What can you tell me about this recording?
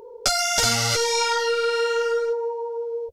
Live Dry Oddigy Guitar 13 OS
live, grit, distorted, guitars, bitcrush, free, bass